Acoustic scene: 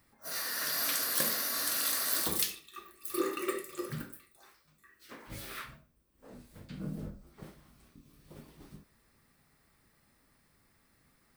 restroom